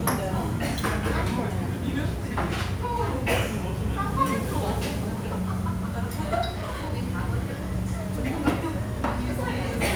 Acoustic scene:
restaurant